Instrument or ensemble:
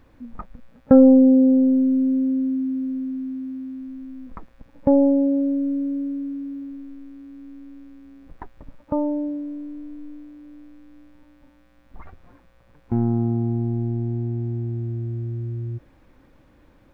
electric guitar